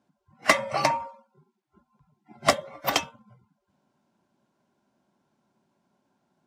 Bedroom Metal Lamp Swtich
A bedroom sound effect. Part of my '101 Sound FX Collection'